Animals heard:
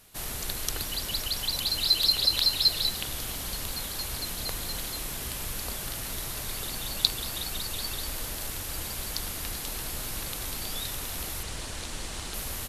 Hawaii Amakihi